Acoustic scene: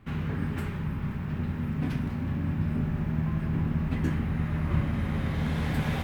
bus